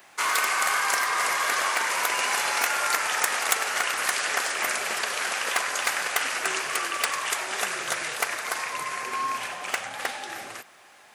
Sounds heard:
applause, human group actions